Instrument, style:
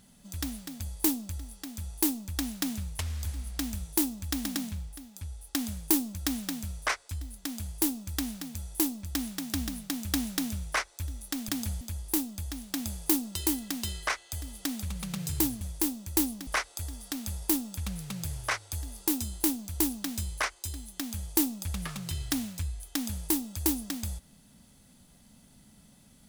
drum kit, afrocuban